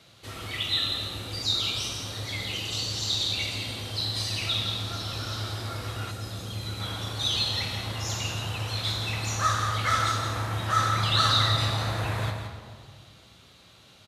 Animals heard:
American Crow, Gray Catbird